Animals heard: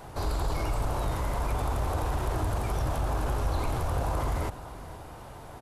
Wood Thrush